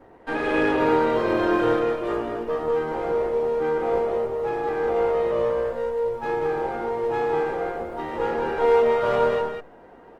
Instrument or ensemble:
wind octet